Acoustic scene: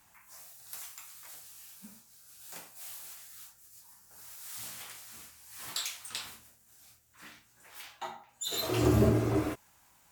restroom